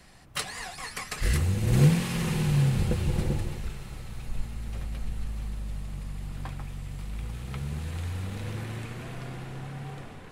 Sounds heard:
accelerating and revving and vroom, vehicle, engine